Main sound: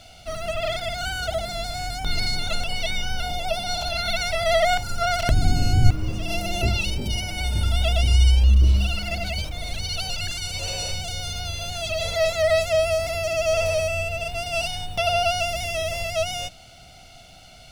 mosquito